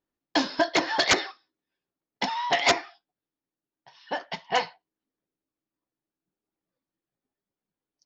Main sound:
cough